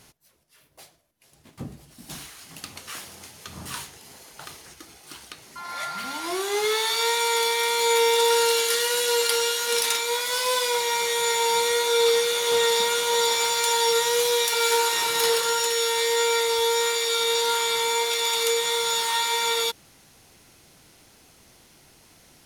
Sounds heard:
footsteps, vacuum cleaner